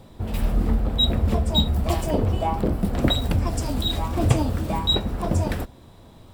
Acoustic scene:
bus